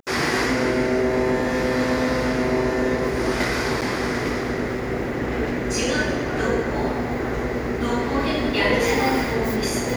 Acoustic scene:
subway station